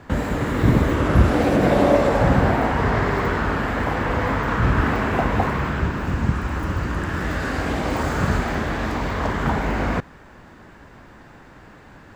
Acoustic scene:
street